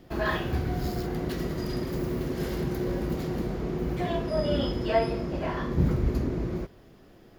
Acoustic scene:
subway